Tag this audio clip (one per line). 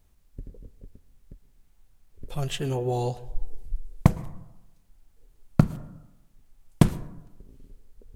punch
wall